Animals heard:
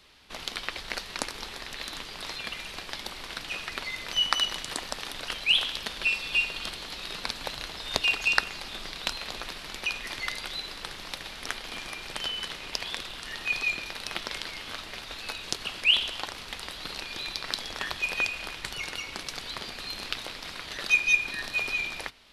Iiwi